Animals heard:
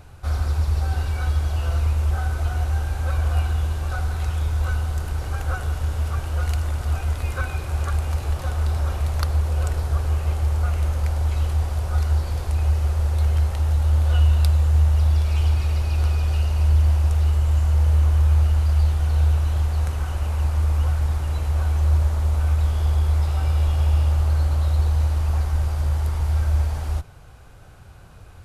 Canada Goose, Red-winged Blackbird, Swamp Sparrow, Tufted Titmouse